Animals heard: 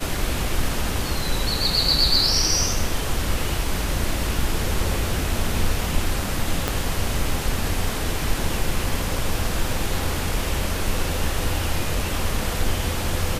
Black-throated Blue Warbler